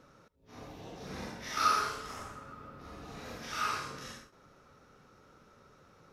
MOTTE Adrien 2017 2018 NoiseDisturbingMachine
This is a recording from a coffee machine that has been inverted and I added it a reverb (default settings from the Gverb tool of Audacity). I did a fade out too.
Typologie de Schaeffer :
C'est un enregistrement combinant des impulsions complexes (X') et du continu complexe (x).
Masse : groupe nodal
Timbre Harmonique : éclatant
Grain : rugueux
Dynamique : violente
Profil mélodique : variations glissantes
Profil de masse : calibre
abstract, disturbing, industrial, machine, noise, sci-fi, strange, weird